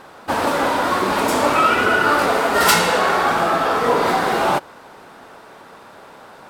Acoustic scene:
crowded indoor